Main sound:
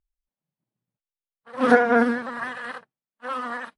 insect buzz